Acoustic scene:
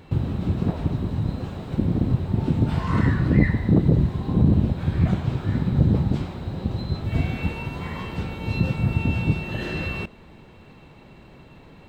subway station